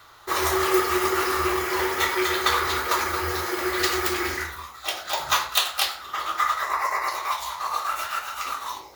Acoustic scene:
restroom